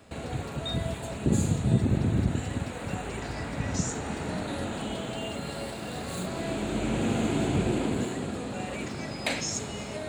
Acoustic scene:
street